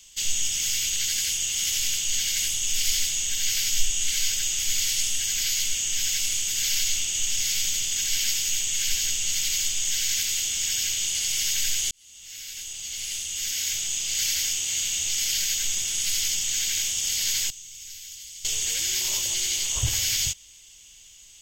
Forest at Night Ambience
A Tascam DR-40X was used. Enjoy!